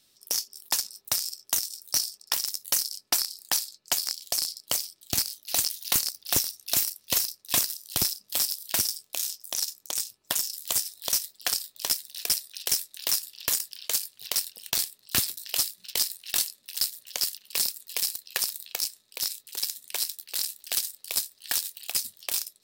Battery hitting Vitamin bottle with few vitamins left
MTC500-M002-s14, sounds